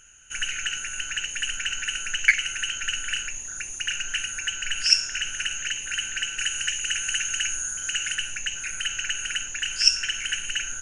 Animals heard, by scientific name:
Dendropsophus minutus, Leptodactylus podicipinus, Pithecopus azureus